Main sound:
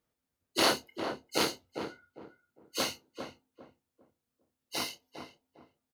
sniff